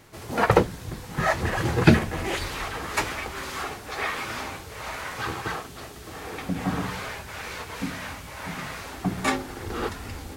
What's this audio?
Sailing Boat Maintenance
Recording inside the cabin of a Southerly sail boat with maintenance being carried out the roof.
boat, creaking, falls, foot, maintenance, polishing, sawing, whistling, wind